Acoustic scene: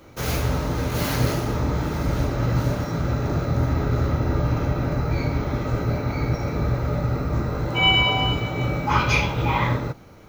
elevator